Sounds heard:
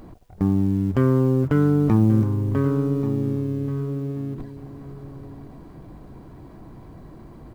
guitar, plucked string instrument, musical instrument, music